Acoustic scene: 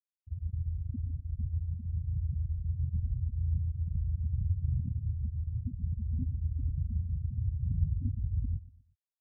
car